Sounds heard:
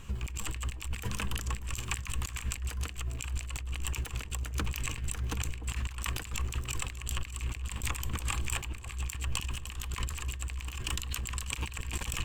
typing, domestic sounds and home sounds